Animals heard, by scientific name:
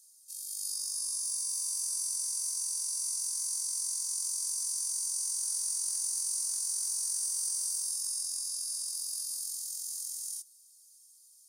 Cacama valvata